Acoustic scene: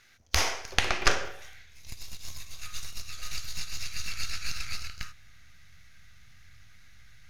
restroom